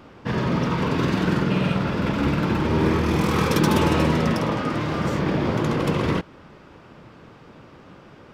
motorcycles
Recording from july 2011. I was in a computer camp in Ferrarra (italy). I was in the town with my friends when a lot of motorcycles came to the road. Recorded with Nokia N95.
Italy, horn, engine